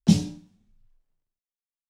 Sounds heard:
snare drum, drum, percussion, musical instrument, music